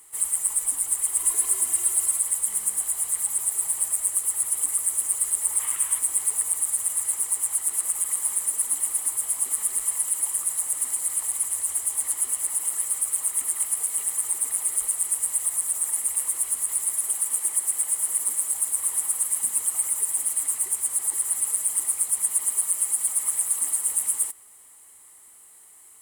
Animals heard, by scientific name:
Tettigonia cantans